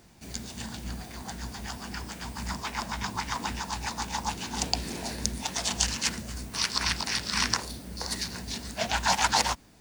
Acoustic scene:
restroom